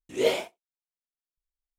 Creature-Beast-Retch
Me + AKG C1000S + Reason 6.5
A little original sound effect ideal for a post production/game project. Uploaded dry version to allow for more fun and tinkering!